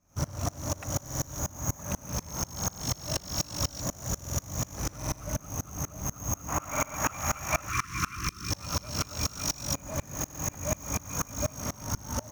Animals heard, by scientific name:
Pteronemobius heydenii